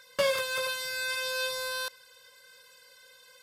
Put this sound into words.
noisy printer sample, that i chopped up for a track of mine, originally from..
user: melack
Beep, Horn, machine, mechanical, Printer-beep, robotic